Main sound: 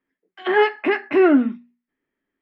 throat clearing